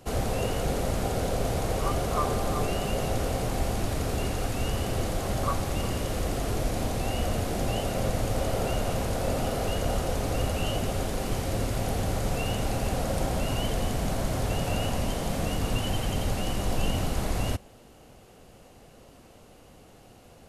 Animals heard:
Canada Goose